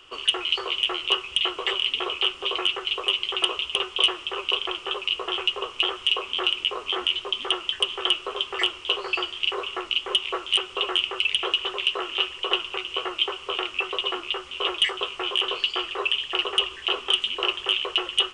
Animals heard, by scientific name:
Boana faber, Dendropsophus minutus, Sphaenorhynchus surdus